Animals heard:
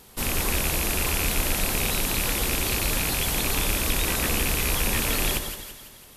House Finch